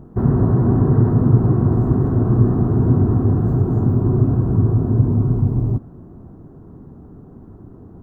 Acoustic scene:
car